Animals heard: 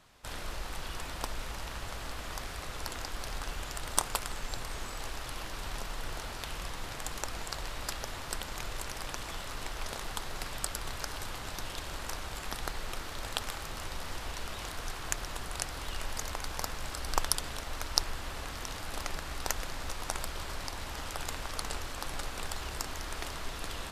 Blackburnian Warbler